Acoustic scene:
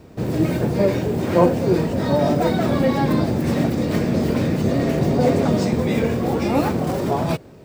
crowded indoor